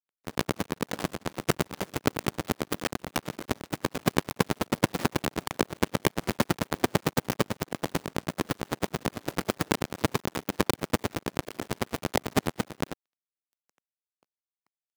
A record crackle I built in Audacity. The year and rpm are in the file name.